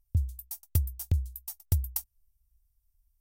track12drum
part of kicks set
drum, electronica, trance, kick